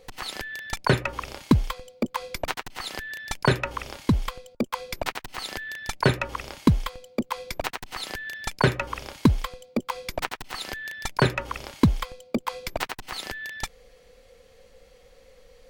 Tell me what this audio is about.
slow metal
loop, minimal, harsh, percussion, beat, techno, industrial